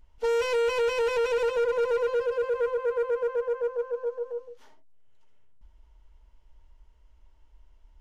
TS tone trill bb3
jazz, sampled-instruments, sax, saxophone, tenor-sax, vst, woodwind